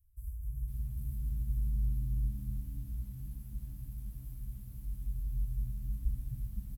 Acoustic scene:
cafe